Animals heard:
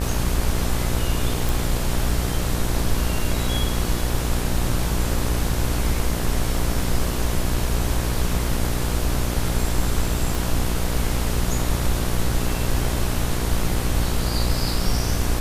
Black-capped Chickadee, Black-throated Blue Warbler, Black-throated Green Warbler, Hermit Thrush